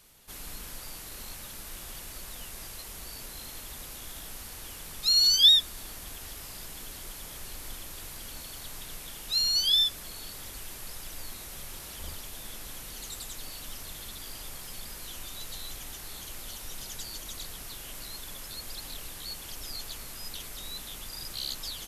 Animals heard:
Eurasian Skylark, Hawaii Amakihi, Warbling White-eye